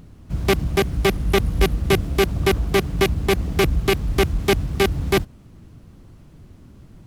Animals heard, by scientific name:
Kikihia muta